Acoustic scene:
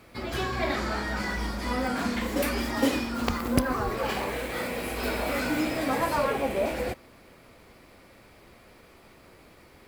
cafe